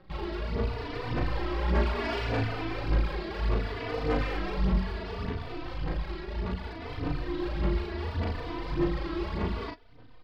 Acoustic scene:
street